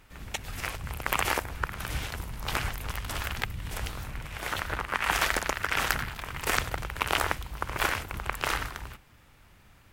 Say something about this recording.
Steps on Seashells
16 bit sound recorded with ZOOM H6 via the SSH6 mic extension back in August 2020. The beach and seashells are located in Norderney, Germany. I only increased the volume of the recording without any other processing. Some parts of the sound are cleaner than others - in some cases there are bits of wind noise, birds.. I can say that this sound is good foundation material for processing.
footsteps, seashells